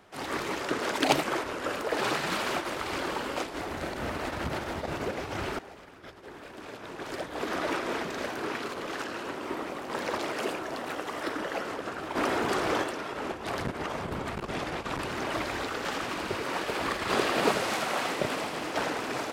MAR OMAN 2
Another close recording of small waves on a stony beach in Oman. Nice crunch from the stones. (Mono 48-24; Rode NTG-2 Shotgun Mic/PMD 660 Marantz Portable Recorder.)
beach, dhofar, magoproduction, oman, sea, waves